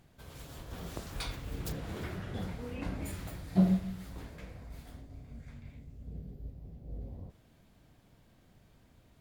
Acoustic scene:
elevator